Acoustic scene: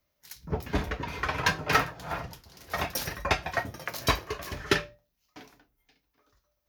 kitchen